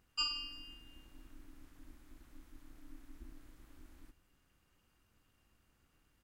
Western Electric Princess Telephone Ringing
A Western Electric “Princess” telephone (model number CS2702BMG, manufactured mid-1984) ringing. Recorded from ~ 1 metre away with a Marantz PMD620. Light background noise reduction has been applied.
Each ring is 6 seconds apart.
bell, ring